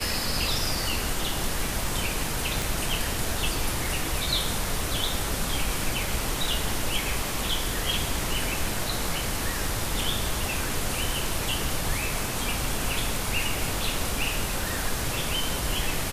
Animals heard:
Black-headed Grosbeak, Orange-crowned Warbler